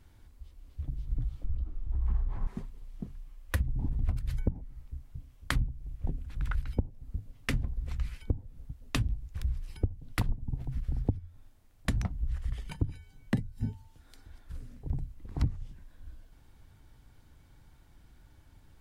melon-stab-take3
Sounds of a knife stabbing a melon that creates the audio fx of a person being stabbed or attacked with a knife.
foley, knives, sound-effect, stab, stabbing, studio-foley